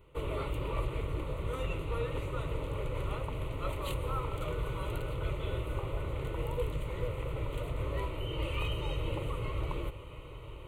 crowd - people walking along at the corner of Red Square near Historical museum, Moscow, summer 2014
crowd, field, Moscow, recording, Red, Square